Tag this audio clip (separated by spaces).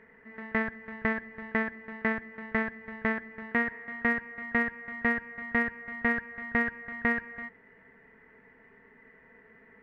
bpm minimal 120 synth electro-house delay house electro